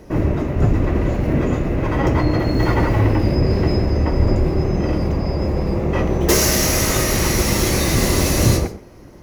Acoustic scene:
bus